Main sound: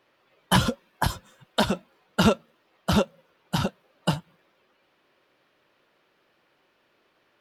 cough